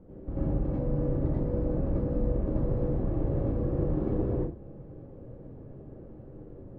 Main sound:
slide rail